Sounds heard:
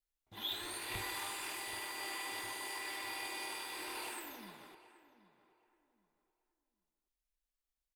domestic sounds and home sounds